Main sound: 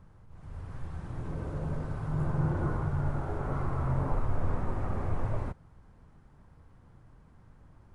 airplane